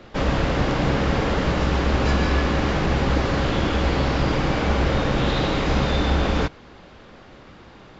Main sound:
fan